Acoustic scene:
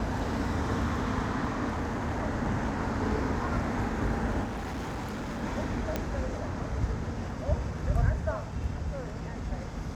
street